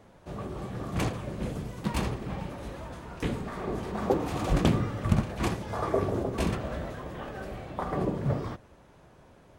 Bowling alley ball return
alley, bowling, bowling-balls